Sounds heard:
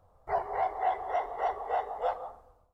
bark, dog, domestic animals and pets, animal